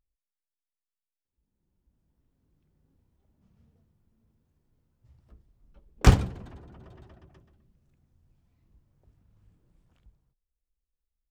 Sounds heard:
motor vehicle (road), vehicle